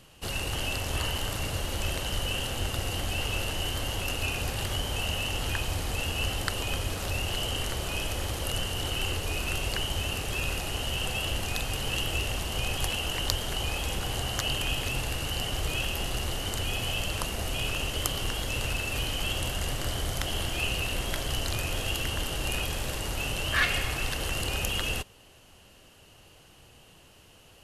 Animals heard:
Great Blue Heron